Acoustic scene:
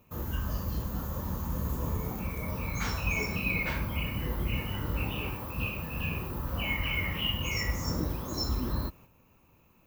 park